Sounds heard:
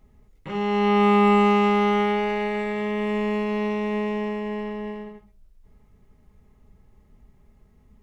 bowed string instrument, musical instrument, music